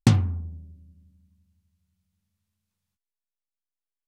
Dirty Tony's Tom 14'' 056
This is the Dirty Tony's Tom 14''. He recorded it at Johnny's studio, the only studio with a hole in the wall! It has been recorded with four mics, and this is the mix of all!
14, 14x10, drum, drumset, heavy, metal, pack, punk, raw, real, realistic, tom